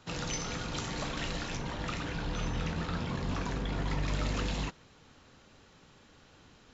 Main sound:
pump